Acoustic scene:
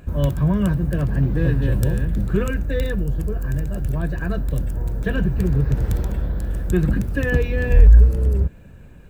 car